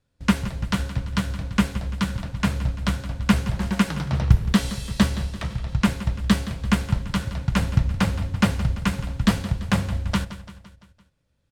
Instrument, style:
drum kit, punk